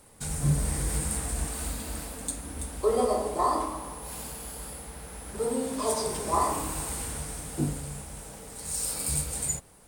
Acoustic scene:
elevator